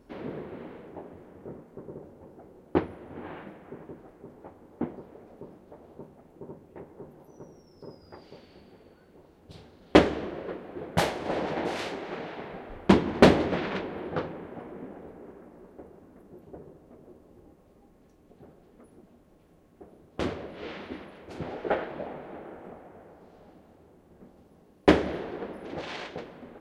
New year celebrations recorded from distance